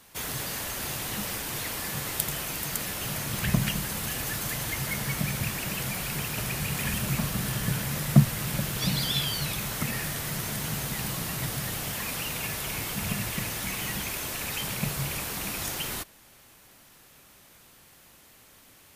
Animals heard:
Crowned Hornbill